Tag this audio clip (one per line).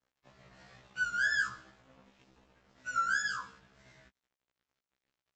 Bird
chirp
chirppin